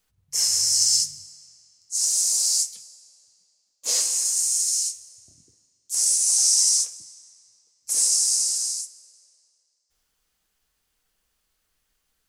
spray, action, spraycan